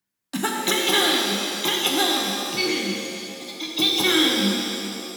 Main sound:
throat clearing